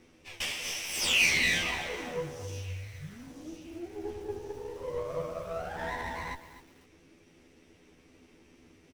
NOISE JUNO106&SX700 Stereo
synthesizer (juno106) noise with effects